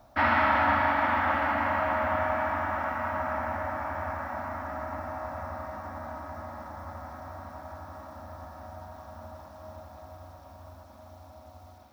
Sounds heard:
gong, percussion, musical instrument, music